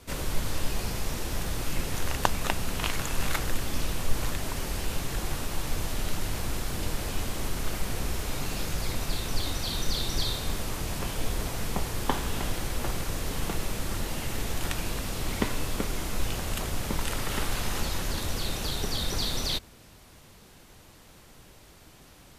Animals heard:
American Robin, Ovenbird